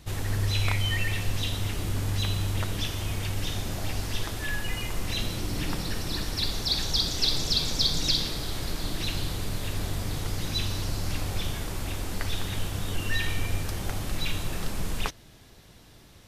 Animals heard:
American Robin, Hermit Thrush, Ovenbird, Pine Warbler